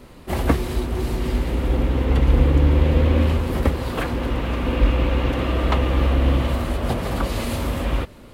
Car start and driving away 2
Starting up a VW Polo and driving away. H2n inside car.
car, car-start, driving-away, ignition, inside-car, starting